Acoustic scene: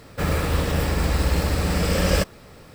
car